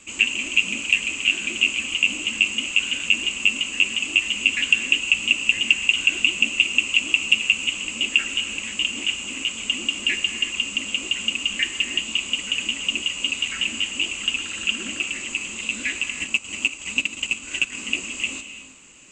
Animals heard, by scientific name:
Boana bischoffi, Leptodactylus latrans, Scinax perereca, Sphaenorhynchus surdus